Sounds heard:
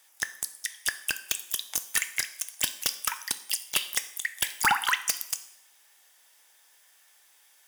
drip, liquid